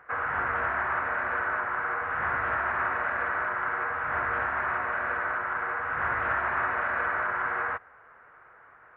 Horror Chase
A short layer of rhythmic clanging created as a scary atmosphere in a chase scene. I've found this method results in good sounding recordings, but reduced high frequencies. Sorry, don't know the BPM.